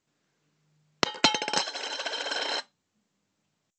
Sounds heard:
coin (dropping), domestic sounds and home sounds